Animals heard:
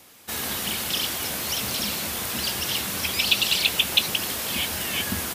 African Thrush, Golden-breasted Starling